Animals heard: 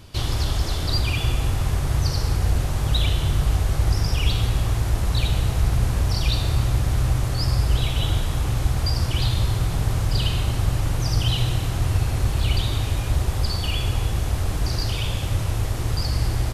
Ovenbird, Red-eyed Vireo